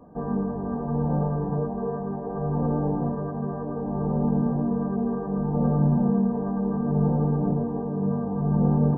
Warm Ambient Drone
Ambient drone in the key of C, 80bpm.
Atmosphere, Ambient, Drone